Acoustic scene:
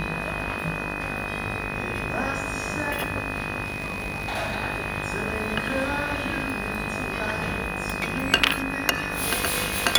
restaurant